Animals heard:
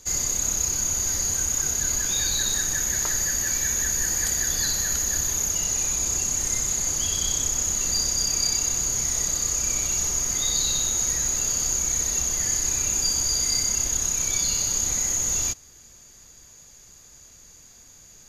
Barred Forest-Falcon, Buff-throated Woodcreeper, Hauxwell's Thrush, Piratic Flycatcher